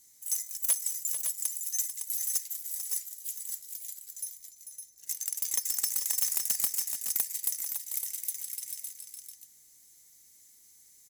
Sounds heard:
keys jangling, domestic sounds and home sounds